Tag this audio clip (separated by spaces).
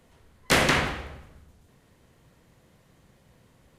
UPFCS12 laboratorys